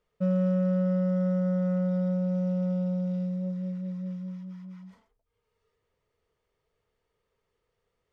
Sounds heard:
wind instrument and woodwind instrument, musical instrument, music